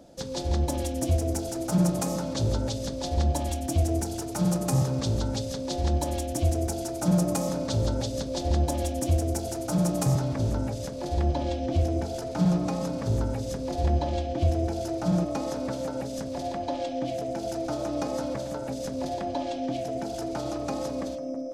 a sample with a african rythm combined with a cello and synthesize notes. Made with Ableton